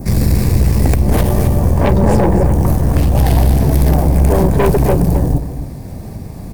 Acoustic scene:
car